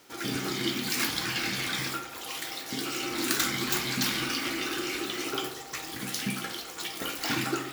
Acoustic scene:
restroom